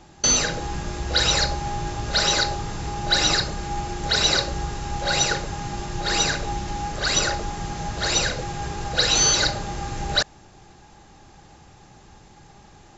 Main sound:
slide rail